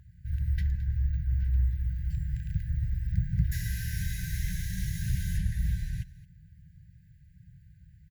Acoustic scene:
bus